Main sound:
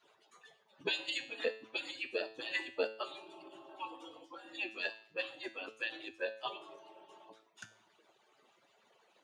sigh